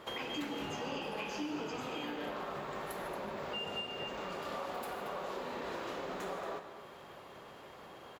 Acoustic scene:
subway station